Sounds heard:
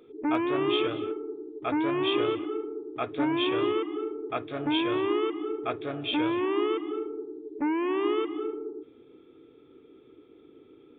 male speech and man speaking, siren, speech, human voice, alarm